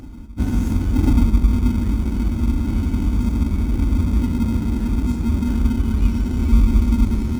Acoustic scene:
car